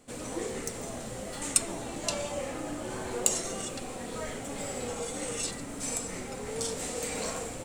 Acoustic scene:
restaurant